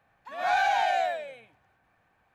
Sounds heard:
cheering, human group actions